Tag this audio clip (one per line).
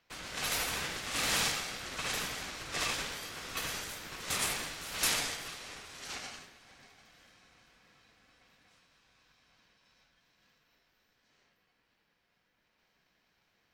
field
recording
Train